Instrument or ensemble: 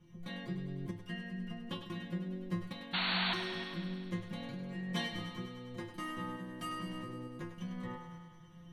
acoustic guitar